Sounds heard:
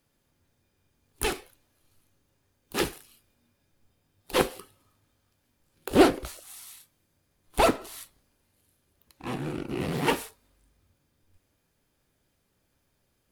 zipper (clothing), domestic sounds and home sounds